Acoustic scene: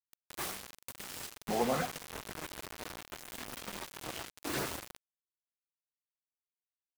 restaurant